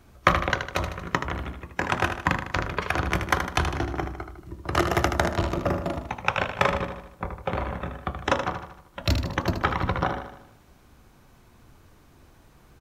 Scratching with Fingernails
Scratching fingernails on a solid wooden surface.
I'd love to hear it in action.
fingernail, scratch, scratching, wood